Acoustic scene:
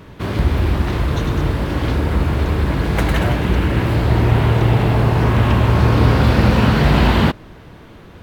residential area